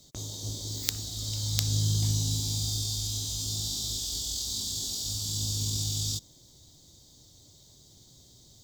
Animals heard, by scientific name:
Neotibicen lyricen